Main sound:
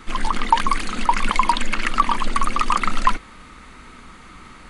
stream or river